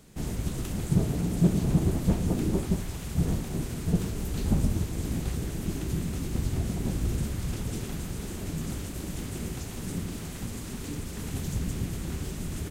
Heavy thunderstorm recorded on my front porch using YETI usb microphone, Windows 8.1 and Adobe Audition,16 bit, 44,000kz